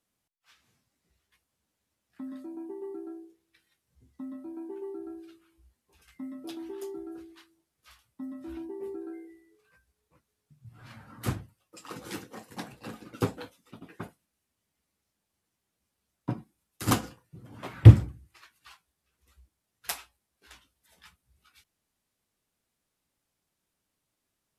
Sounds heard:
footsteps, light switch, phone ringing, wardrobe drawer open close